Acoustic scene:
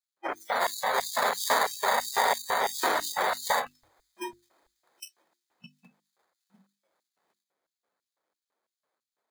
restroom